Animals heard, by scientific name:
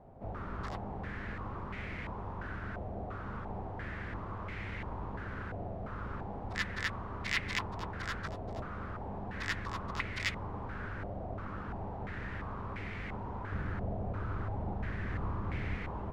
Tessellana lagrecai